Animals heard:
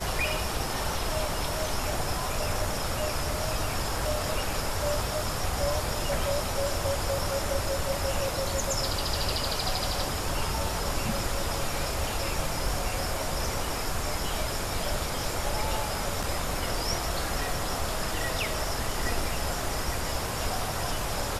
Variable Sunbird